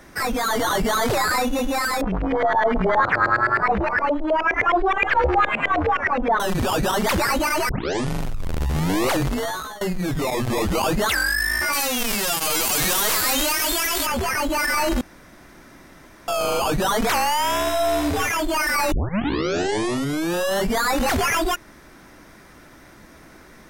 Chaos Generator Talk
"Talking" sounds created with chaos generators in Super Collider programming language.
language, robot, generator, life, alien, super, synthesized, robotic, vocoder, chaotic, chaos, collider, computerised, synthetic, talking, synthesised